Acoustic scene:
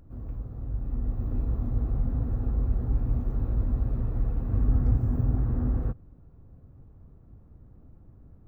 car